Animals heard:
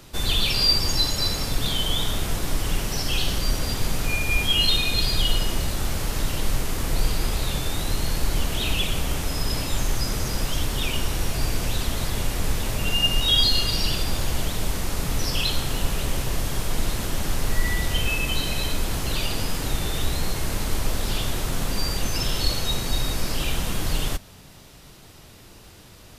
Black-throated Green Warbler, Eastern Wood pewee, Hermit Thrush, Red-eyed Vireo